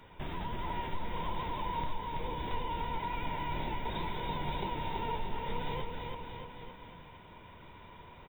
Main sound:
mosquito